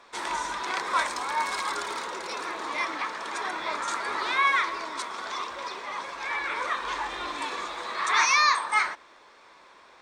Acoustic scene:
park